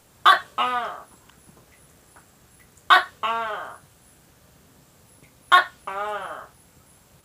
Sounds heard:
animal